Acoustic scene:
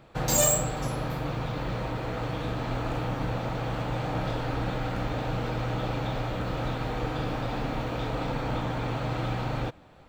elevator